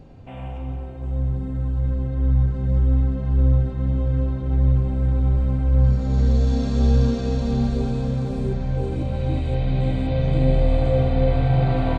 reversed, layer, chimes